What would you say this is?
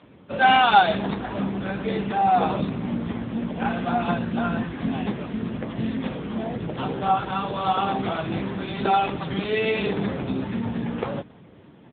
Jamaican street musician playing and singing in a pedestrian street in the center of Cologne, Germany. Marantz PMD 671, Vivanco EM35
street, song, city, guitar, field-recording, jamaica, people